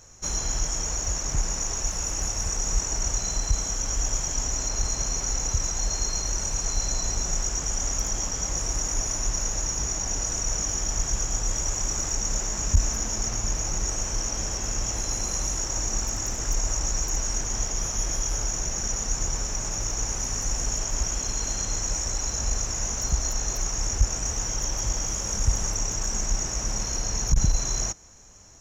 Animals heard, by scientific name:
Ducetia japonica